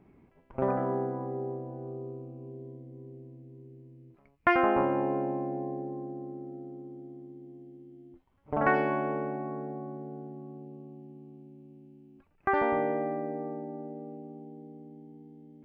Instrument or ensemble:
electric guitar